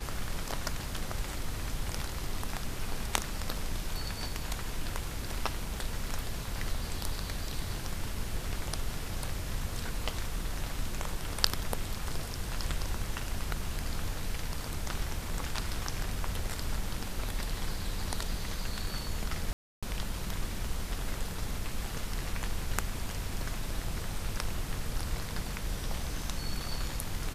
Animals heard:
Black-throated Green Warbler, Ovenbird